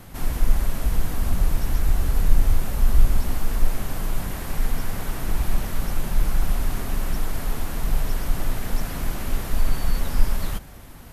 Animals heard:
White-crowned Sparrow